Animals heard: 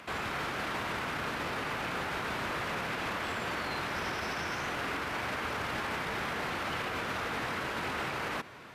Black-throated Blue Warbler